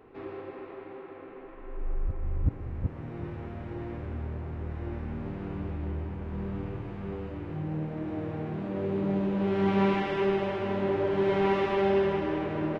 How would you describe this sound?
saying good bye before battle music for war game in vr
did this on keyboard hope you like it :)